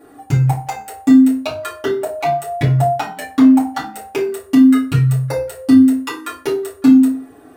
20140525 attackloop 78BPM 4 4 Analog 2 Kit mixdown6
This is a loop created with the Waldorf Attack VST Drum Synth. The kit used was Analog 2 Kit and the loop was created using Cubase 7.5. Each loop is in this Mixdown series is a part of a mixdown proposal for the elements which are also included in the same sample pack (20140525_attackloop_78BPM_4/4_Analog_2_Kit_ConstructionKit). Mastering was dons using iZotome Ozone 5. Everything is at 78 bpm and measure 4/4. Enjoy!
electronic, electro, dance, rhythmic, 78BPM, minimal, loop